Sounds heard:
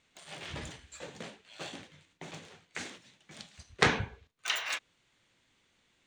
footsteps, keychain